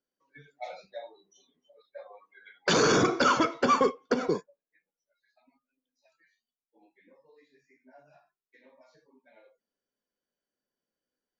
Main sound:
cough